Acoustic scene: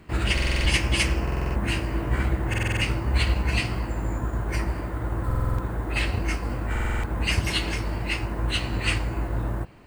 park